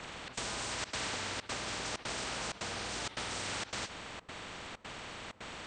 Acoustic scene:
cafe